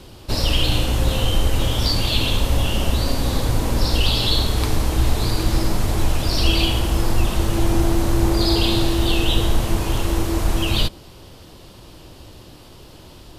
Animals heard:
Eastern Phoebe, Red-eyed Vireo, Scarlet Tanager